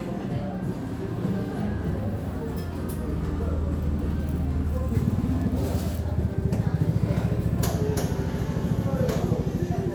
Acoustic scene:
cafe